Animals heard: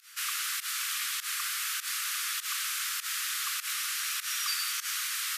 Black-throated Green Warbler